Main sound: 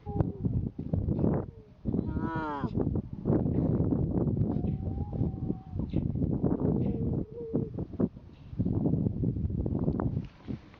crying